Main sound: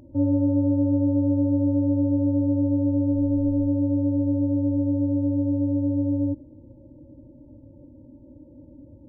singing